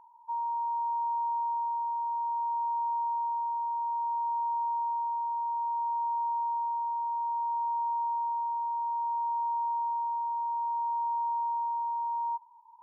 936Hz Solfeggio Frequency - Pure Sine Wave - 3D Spin
May be someone will find it useful as part of their creative work :)
om, tibet, chant, aum, solfeggio, tibetan, gregorian, tone, spin, 3d, yogic, hz